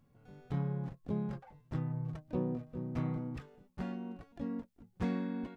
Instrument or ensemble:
acoustic guitar